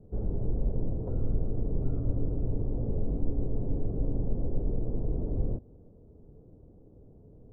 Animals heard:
American Crow, Eastern Wood pewee, Pine Warbler